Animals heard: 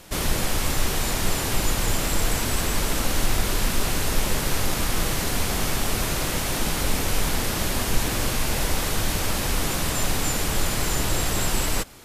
Golden-crowned Kinglet